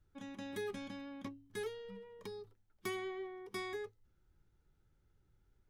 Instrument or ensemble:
acoustic guitar